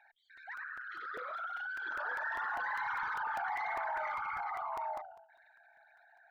Pitch altered echoes of three different recordings of my voice.
shriek, terror, charge, legion, banshee, horror, shrill, game, echo, demon, piercing, multi, vocal, voice, RPG, horde